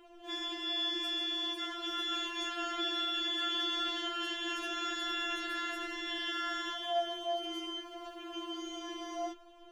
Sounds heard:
alarm, truck, motor vehicle (road), vehicle